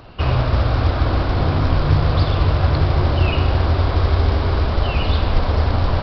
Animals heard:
Baltimore Oriole, Red-eyed Vireo